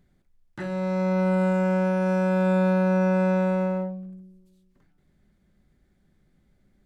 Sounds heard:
bowed string instrument, musical instrument, music